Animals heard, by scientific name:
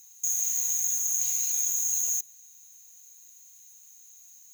Phaneroptera nana